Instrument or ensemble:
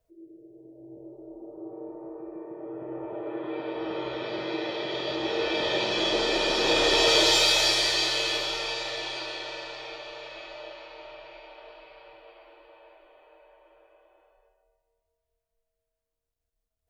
suspended cymbal